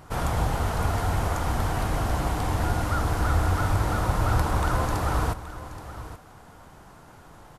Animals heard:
American Crow